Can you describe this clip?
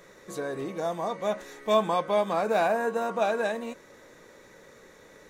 Carnatic varnam by Vignesh in Sahana raaga
Varnam is a compositional form of Carnatic music, rich in melodic nuances. This is a recording of a varnam, titled Karunimpa Idi, composed by Tiruvotriyur Thiyagaiyer in Sahana raaga, set to Adi taala. It is sung by Vignesh, a young Carnatic vocalist from Chennai, India.
carnatic, carnatic-varnam-dataset, iit-madras, music, compmusic, varnam